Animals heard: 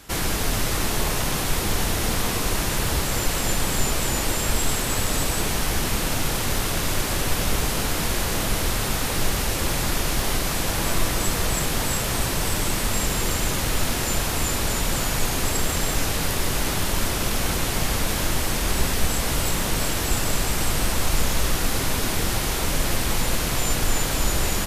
Golden-crowned Kinglet